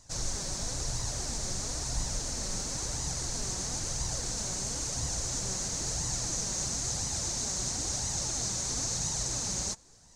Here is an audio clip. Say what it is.
An evening on the IU campus. The ever present A/C's are running behind the sound of insects in the trees. Recorded with my Sony MZ-N707 MD and Sony ECM-MS907 Mic.